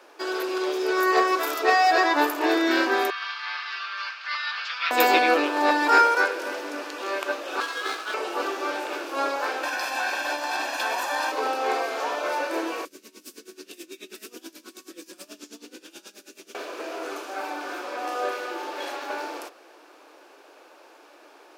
streetnoise.acordion
Binaural recording done (as I walked) of pedestrian-only streetnoise,
with a glass breaking, a musician playing the accordion, then thanking
someone that passes by. Voices.
Done with a pair of in-ear Soundman OKM microphones / ruido de calle peatonal, con un vaso que se rompe, un musico callejero que toca el acordeon y da las gracias a alguien que pasa. Voces. Grabacion binaural hecha (mientras andaba) con un par de microfonos Soundman OKM puestos en las orejas